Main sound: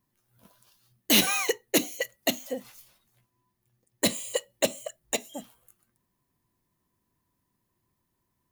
cough